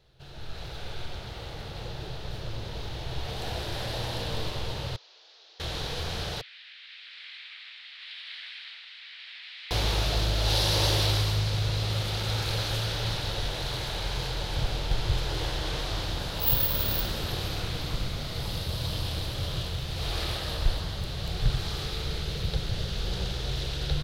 ambiance traffic people on the street 001
street sounds: traffic/cars people walking by and talkinng
ambiance, ambience, ambient, atmo, atmos, atmosphere, atmospheric, background, background-sound, cars, city, field-recording, general-noise, noise, people, soundscape, steps, street, talking, traffic, voice, walking